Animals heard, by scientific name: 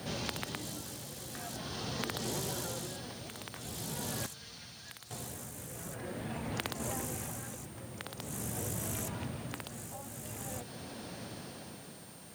Orchelimum pulchellum